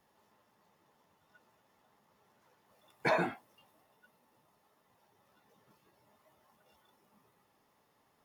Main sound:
cough